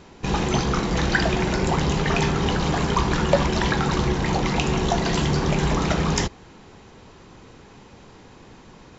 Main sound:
pump